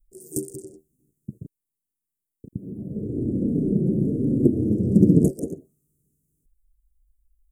HOSE PVC 03
A marble is rolling true a hose pipe, microphone is placed into the hose pipe.